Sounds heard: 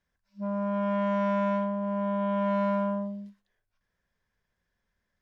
wind instrument and woodwind instrument, musical instrument, music